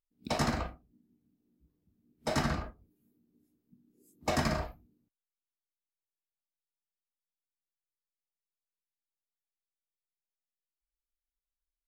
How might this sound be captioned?
Office chair lever on adjustable chair
Chair, Lever, Office